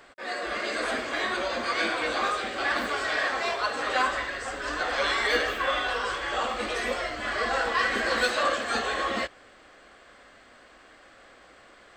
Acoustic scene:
cafe